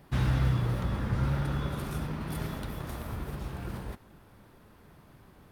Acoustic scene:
residential area